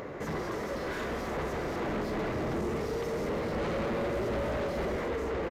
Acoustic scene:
bus